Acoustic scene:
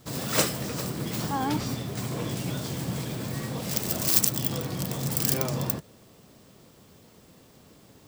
crowded indoor